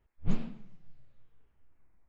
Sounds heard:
whoosh and swoosh and swish